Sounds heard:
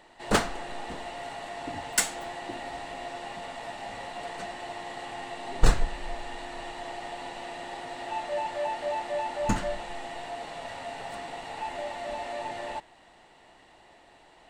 bell ringing, door open close, vacuum cleaner